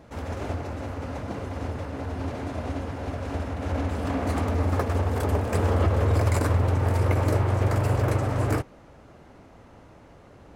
Panssarivaunut maastossa / Tanks on terrain, tracks creaking
Panssarivaunut kulkevat maastossa, telaketjut kitisevät.
Paikka/Place: Suomi / Finland
Aika/Date: 31.10.1984